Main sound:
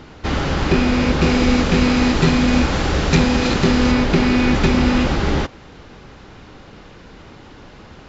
slide rail